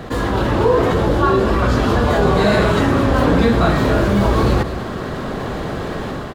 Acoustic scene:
cafe